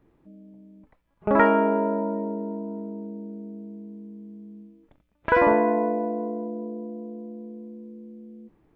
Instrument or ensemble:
electric guitar